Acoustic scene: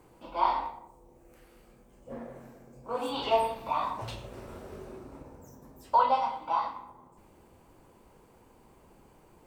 elevator